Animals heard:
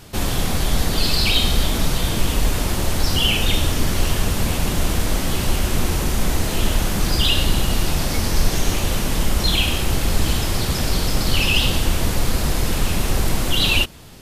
Black-throated Blue Warbler, Ovenbird, Red-eyed Vireo